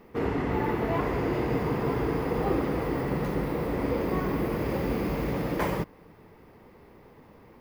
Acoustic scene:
subway station